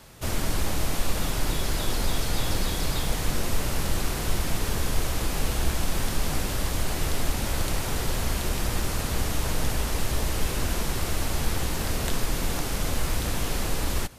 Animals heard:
Ovenbird